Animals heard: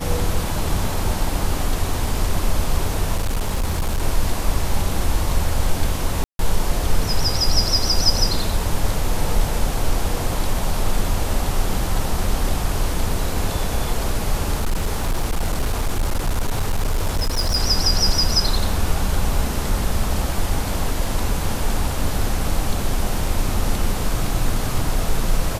Mourning Dove, Yellow-rumped Warbler